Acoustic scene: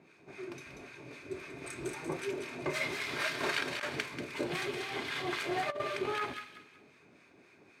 kitchen